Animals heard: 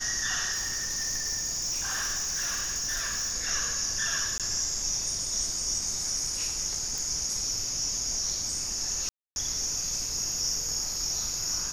Mealy Parrot, Rufous-fronted Antthrush